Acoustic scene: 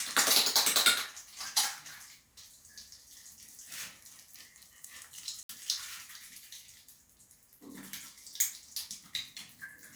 restroom